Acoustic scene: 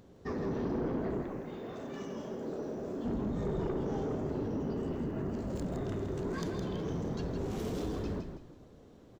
park